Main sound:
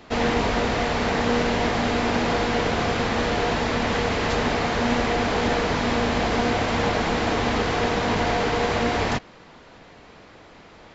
fan